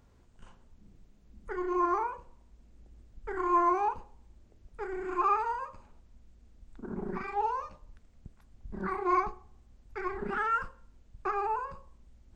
my cat uses to sing at night. this is a recording of it, maybe its an important message.